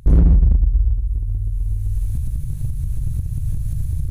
bass drum
Japan, bass, ancient, drum, Japanese, start, war